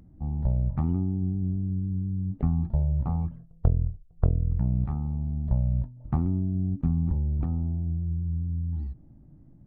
a little funky hip hop bass